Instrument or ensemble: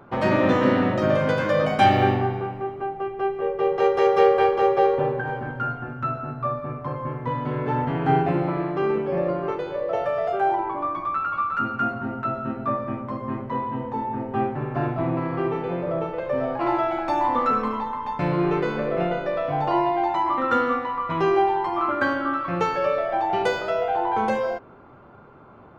solo piano